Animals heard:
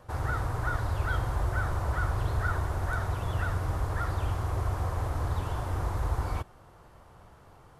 American Crow, Red-eyed Vireo